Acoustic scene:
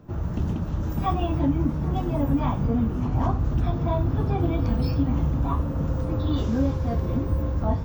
bus